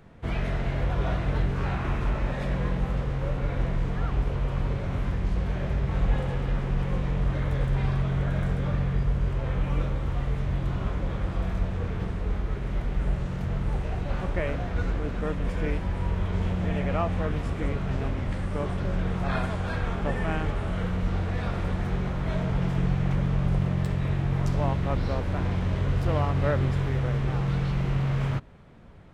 Walking southwest on Bourbon Street in the French Quarter in New Orleans as the world passes by. Recorded using a binaural headpiece with a Zoom H4 on 27 November 2010 in New Orleans, LA, USA.